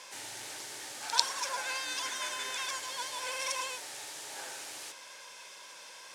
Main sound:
mosquito